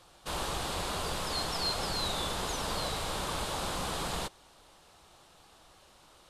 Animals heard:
Cabanis's Ground-Sparrow